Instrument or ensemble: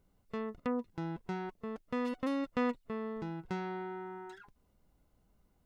acoustic guitar